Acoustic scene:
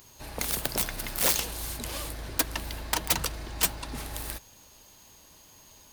car